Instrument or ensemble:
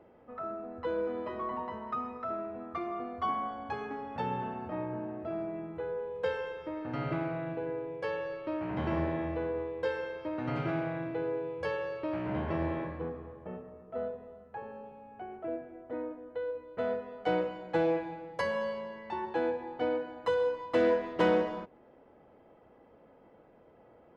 solo piano